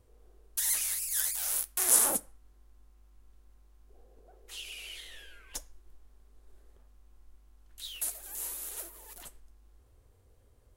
A man kissing this great platform for free sounds :*
funny, human